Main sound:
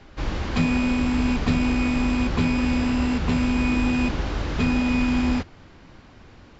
slide rail